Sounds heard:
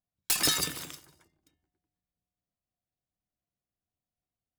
shatter, glass